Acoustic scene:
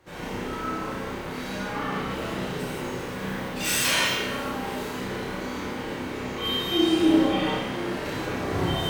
subway station